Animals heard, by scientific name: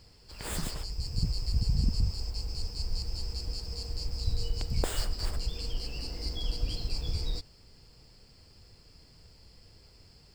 Cicada orni